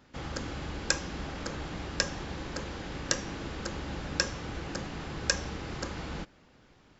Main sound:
valve